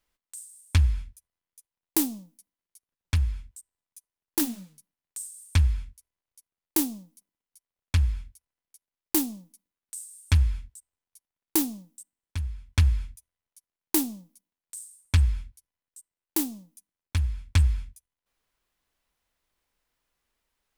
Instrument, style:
drum kit, rock